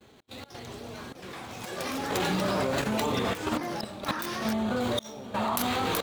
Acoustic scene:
restaurant